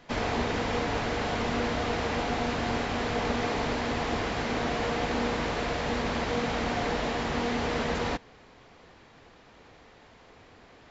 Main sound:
fan